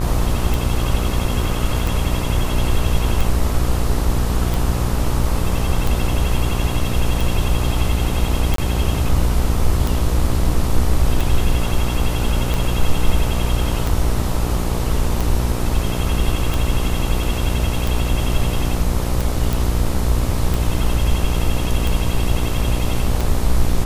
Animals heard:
Red-breasted Nuthatch